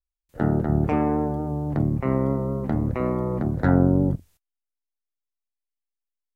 These loops are not trimmed they are all clean guitar loops with an octive fx added at 130BPM 440 A With low E Dropped to D